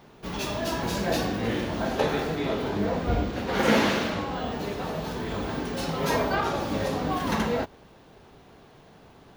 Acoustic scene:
cafe